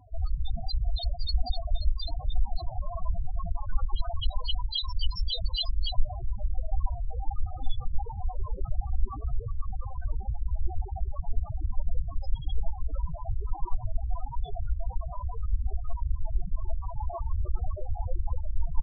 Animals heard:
American Robin, Black-throated Blue Warbler, Blue Jay, Mourning Warbler, Ovenbird, Red-eyed Vireo